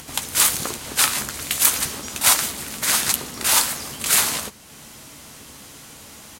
me walking on dry leaves in a forest in early spring
birds, field-recording, footstep, forest, leaves, step, walk, walking